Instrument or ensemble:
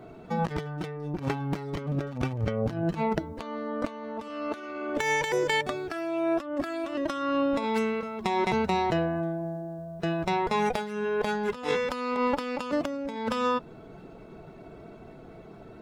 acoustic guitar